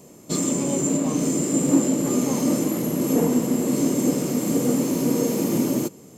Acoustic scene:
subway